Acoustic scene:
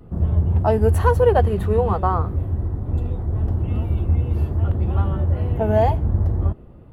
car